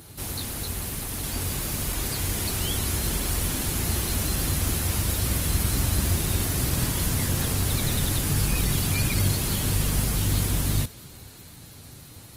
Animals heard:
Eurasian Skylark